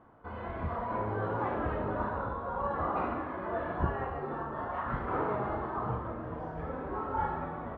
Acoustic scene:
crowded indoor